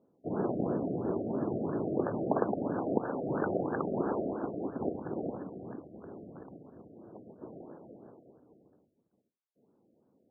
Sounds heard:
boom, explosion